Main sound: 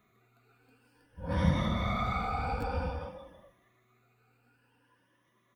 sigh